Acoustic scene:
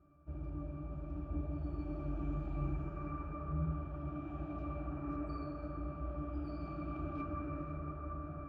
street